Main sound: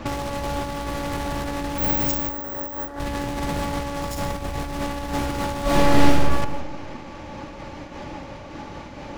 fan